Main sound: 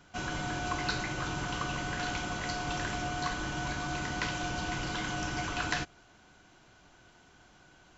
pump